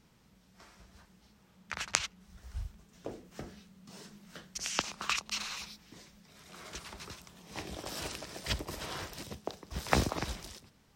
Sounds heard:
footsteps